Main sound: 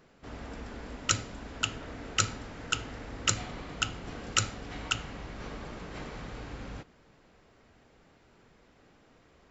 valve